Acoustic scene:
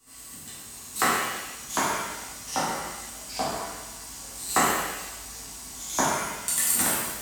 kitchen